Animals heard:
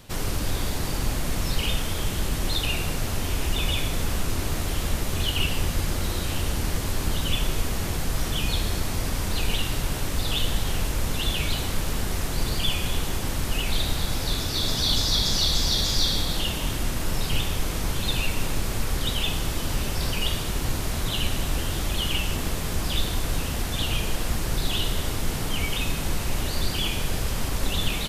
Black-throated Green Warbler, Ovenbird, Red-eyed Vireo